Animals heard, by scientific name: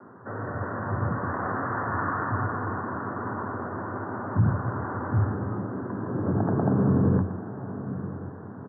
Gryllus campestris